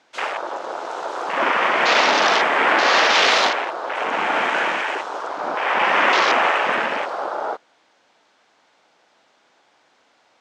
Jää, jäähileet aallokossa / Ice, frostworks clinking among waves
Jäähileet aaltoilevat rantaan. Jään kilinää ja sihinää aaltojen tahdissa.
Paikka/Place: Suomi / Finland / Lapinlahti, Varpaisjärvi
Aika/Date: 01.01.1995